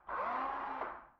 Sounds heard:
engine, drill, power tool, tools